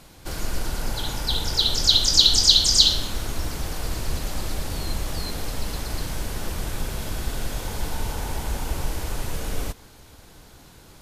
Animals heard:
Black-throated Blue Warbler, Nashville Warbler, Ovenbird